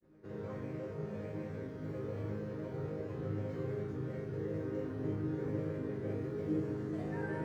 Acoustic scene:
subway